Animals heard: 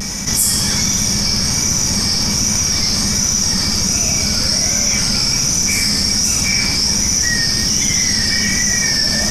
Black-faced Antthrush, Gray Antbird, Hauxwell's Thrush, Plain-winged Antshrike, Plumbeous Pigeon